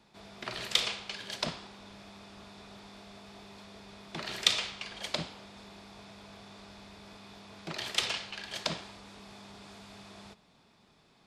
The sound of an old carousel slide projector.